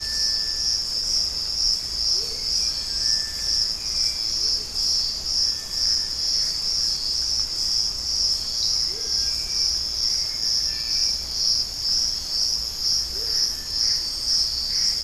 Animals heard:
Amazonian Motmot, Gray Antbird, Hauxwell's Thrush, Little Tinamou